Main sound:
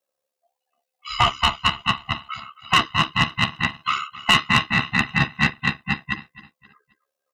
laughter